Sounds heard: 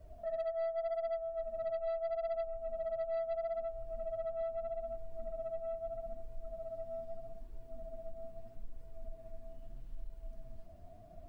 chink and clink, glass